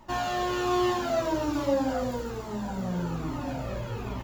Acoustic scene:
cafe